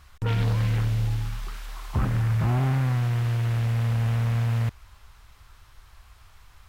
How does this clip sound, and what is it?
res out 11
In the pack increasing sequence number corresponds to increasing overall feedback gain.
computer-generated, chaos, automaton, feedback-system, neural-oscillator, synth